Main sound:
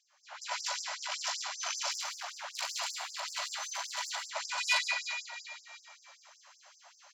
slide rail